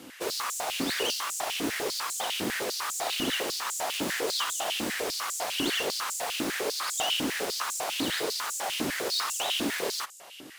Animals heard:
Red-eyed Vireo